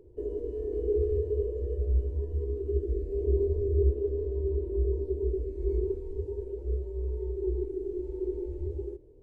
Celestial Journey
Alien, Ambient, Audio, Background, celestial, cinematic, Effect, Electronic, movie, Noise, project, Sci-Fi, Sound, space, Spooky, Strange, Synth, track, Weird